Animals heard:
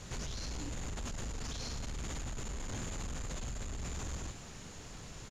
Cabanis's Wren